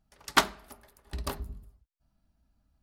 Keys locking outdoor and then get pulled out